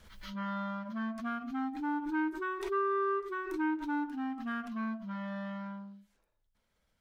Clarinet - G natural minor
Part of the Good-sounds dataset of monophonic instrumental sounds.
instrument::clarinet
note::G
good-sounds-id::7636
mode::natural minor
neumann-U87, good-sounds, minor, scale, clarinet